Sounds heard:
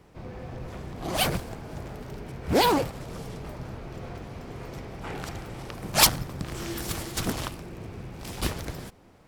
zipper (clothing), domestic sounds and home sounds